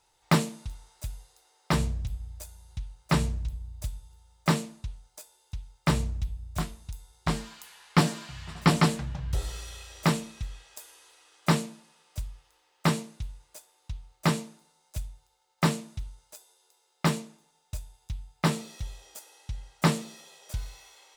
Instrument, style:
drum kit, rock